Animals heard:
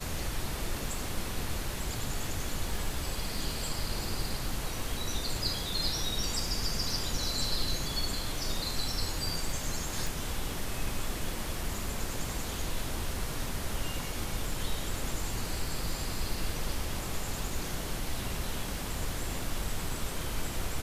Black-capped Chickadee, Golden-crowned Kinglet, Hermit Thrush, Pine Warbler, Winter Wren